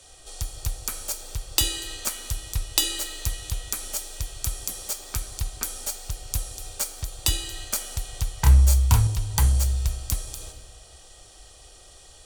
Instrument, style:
drum kit, latin